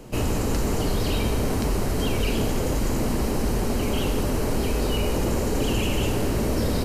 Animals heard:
Red-eyed Vireo, Unknown